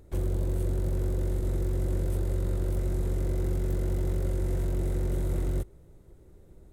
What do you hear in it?
encender carro prender
carro, encender, prender